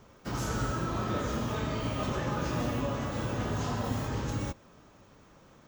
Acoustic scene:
cafe